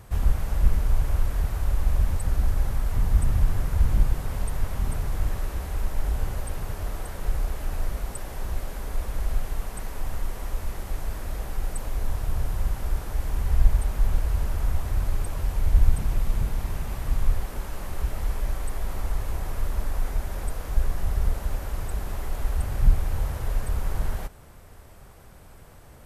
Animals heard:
White-crowned Sparrow